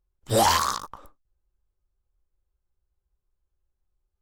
A low pitched guttural voice sound to be used in horror games, and of course zombie shooters. Useful for a making the army of the undead really scary.
arcade, Evil, game, gamedev, gamedeveloping, games, gaming, Ghoul, Growl, horror, indiedev, indiegamedev, Lich, Monster, sfx, Speak, Talk, Undead, videogame, videogames, Vocal, Voice, Voices, Zombie